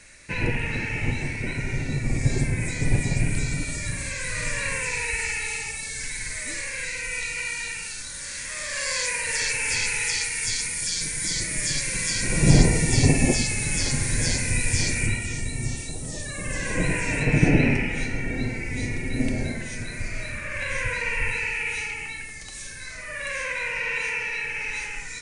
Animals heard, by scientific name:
Adenomera diptyx, Physalaemus albonotatus